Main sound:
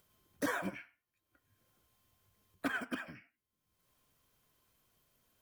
cough